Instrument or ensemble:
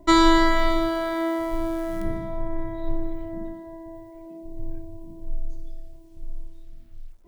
harpsichord